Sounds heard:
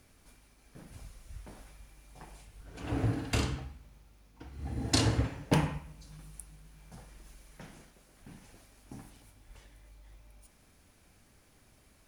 footsteps, wardrobe drawer open close